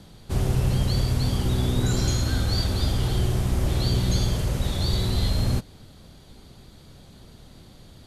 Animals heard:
American Goldfinch, Black-capped Chickadee, Downy Woodpecker, Eastern Wood-Pewee